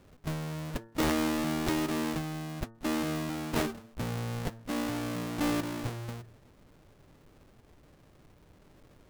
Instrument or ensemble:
acoustic guitar